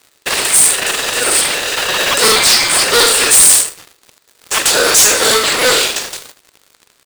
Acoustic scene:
subway